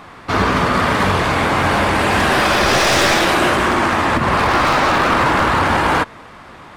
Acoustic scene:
street